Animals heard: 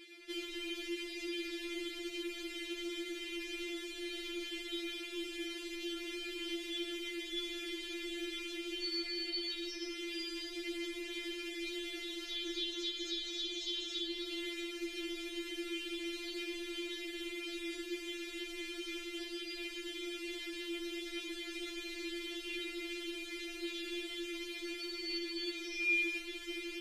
Black-throated Green Warbler, Eastern Wood pewee, Hermit Thrush, Ovenbird